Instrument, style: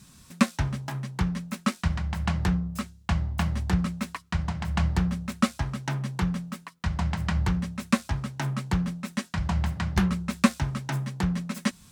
drum kit, latin